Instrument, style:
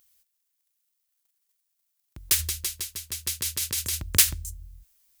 drum kit, funk